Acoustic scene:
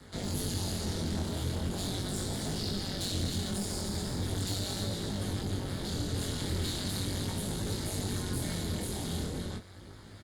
restaurant